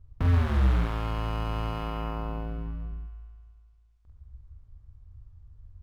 Jungle Bass Hit A0
Jungle Bass [Instrument]
Bass, Instrument, Jungle